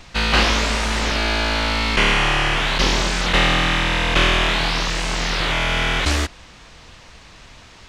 This is art and sound with some creepy and weird feels.
Ritual